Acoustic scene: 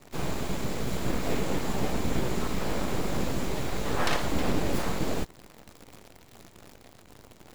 cafe